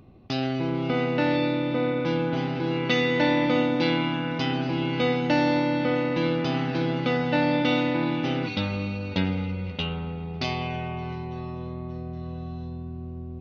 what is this
indie riffin 101bpm
recorded with cheap guitar. please use in your samples or something else
bye
guitar, indie, pling, plong, riff, rock